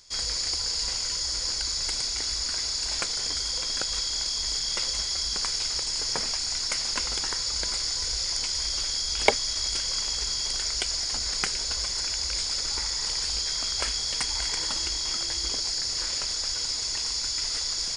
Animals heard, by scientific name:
Boana albopunctata